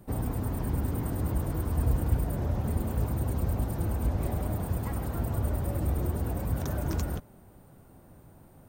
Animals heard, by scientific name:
Tettigonia viridissima